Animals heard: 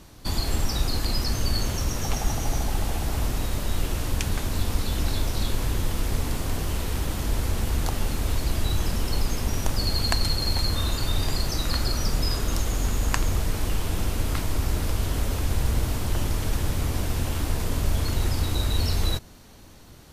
Ovenbird, Pileated Woodpecker, Winter Wren